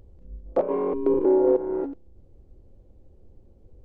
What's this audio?
A small tempo synced sample with harmonic noises, and a gentle infra bass sound.
harmonic, infra, synth, bass